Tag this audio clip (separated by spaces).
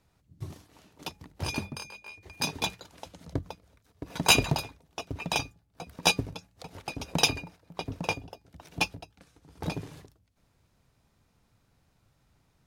box-of-glass glass-tinging